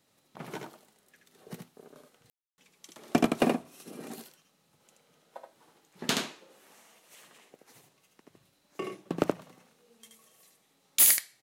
A walk in the woods
Waking up in the woods, something spooked me, so I had to find something to calm me down.
bird, birds, drink, garden, urban, woods